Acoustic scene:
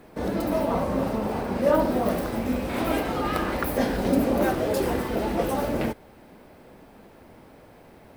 crowded indoor